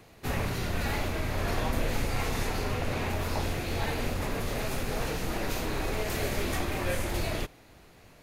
Busy food court during office hours at a crowded mall. Stereo binaural.